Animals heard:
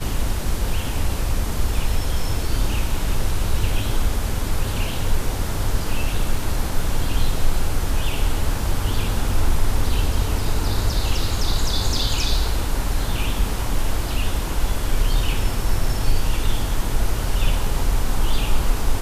Black-throated Green Warbler, Ovenbird, Red-eyed Vireo